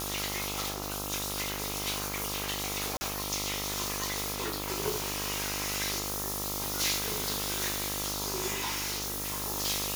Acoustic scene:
restroom